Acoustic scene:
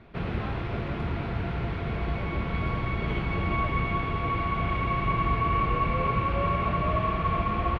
subway